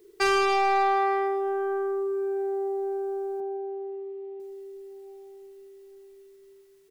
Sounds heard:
keyboard (musical), musical instrument, music